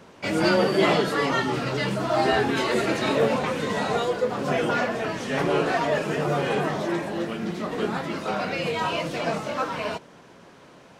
pub ambience 1
Short recording of a British pub: 'The Gate' in Swinton, South Yorkshire.